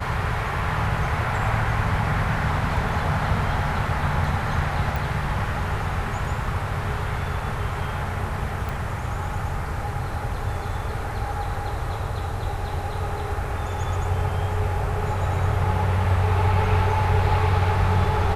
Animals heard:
Black-capped Chickadee, Northern Cardinal